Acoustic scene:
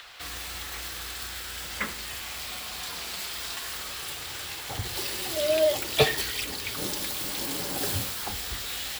kitchen